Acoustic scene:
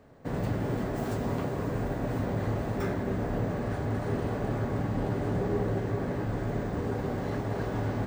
elevator